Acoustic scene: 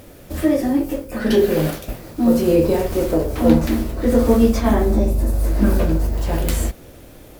elevator